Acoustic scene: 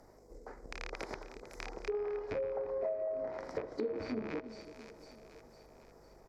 elevator